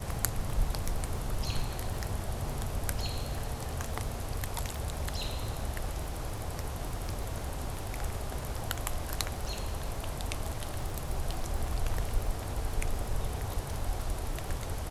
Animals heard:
American Robin